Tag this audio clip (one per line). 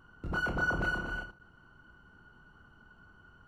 multisample
one-shot